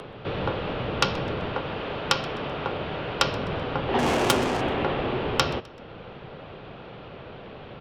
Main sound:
valve